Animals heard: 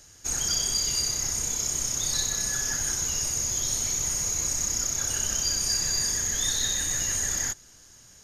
Barred Forest-Falcon, Buff-throated Woodcreeper, Cinereous Tinamou, Long-winged Antwren, Piratic Flycatcher, Thrush-like Wren